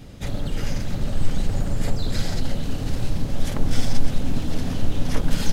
Recorded with Sony PCM-D50 in June 2014 on the cableway in the Carpathians, Ukraine.